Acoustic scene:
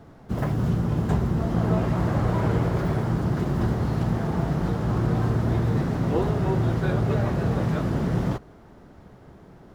subway